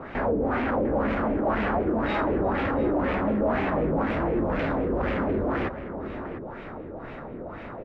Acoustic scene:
subway station